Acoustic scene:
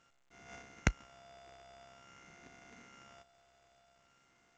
park